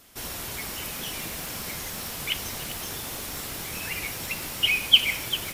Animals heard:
Common Bulbul